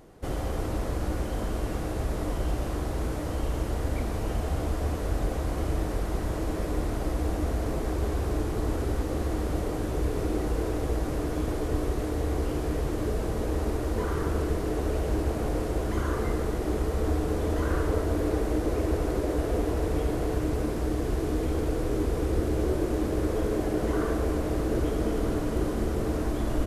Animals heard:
Red-bellied Woodpecker